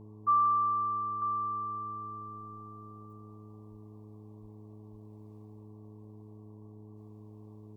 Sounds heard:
piano, keyboard (musical), musical instrument, music